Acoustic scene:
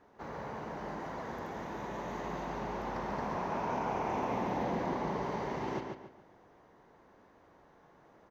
street